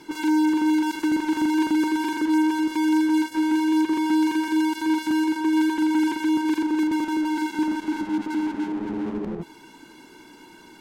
This technological drone sound was made from what was originally a chaotic recorder sound file.